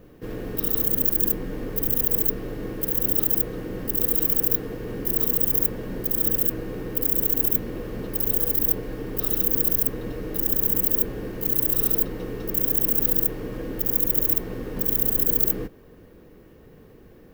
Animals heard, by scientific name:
Broughtonia domogledi